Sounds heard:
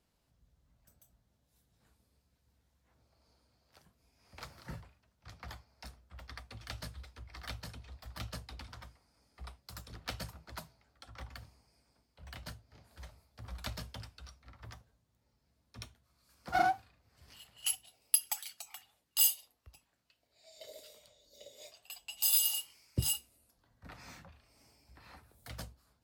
cutlery dishes, keyboard typing